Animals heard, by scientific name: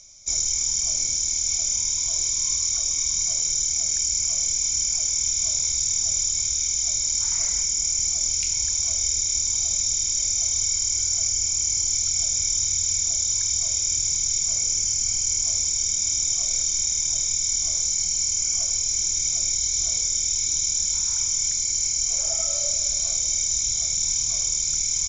Boana albopunctata, Physalaemus cuvieri